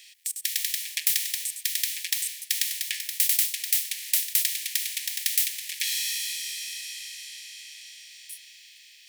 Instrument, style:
drum kit, hiphop